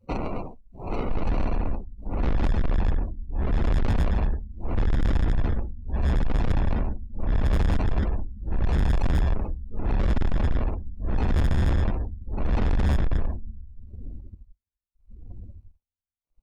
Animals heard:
White-crowned Sparrow